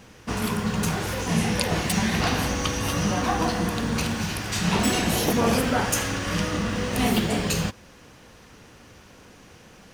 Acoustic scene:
restaurant